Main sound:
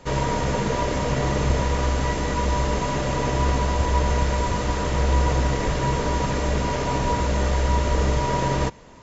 fan